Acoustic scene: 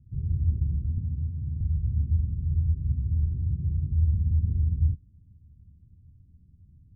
restaurant